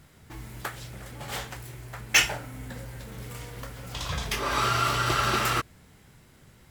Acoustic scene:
cafe